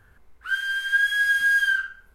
Blowing a whistle